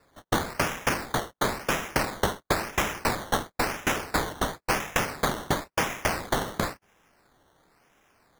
Relatively low open/close hi-hats.
110bpm, drumloop, hihat